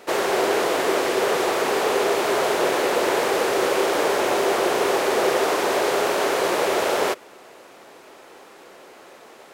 This sample is part of the "Space Drone 3" sample pack. 1minute of pure ambient space drone. Stormy weather.
ambient, drone, reaktor, soundscape, space